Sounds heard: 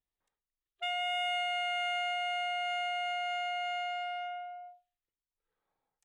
wind instrument and woodwind instrument, musical instrument, music